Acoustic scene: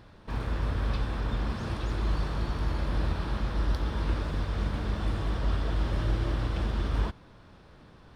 residential area